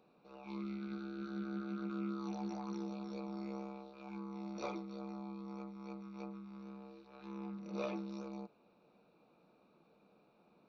This is me on my didgeridoo.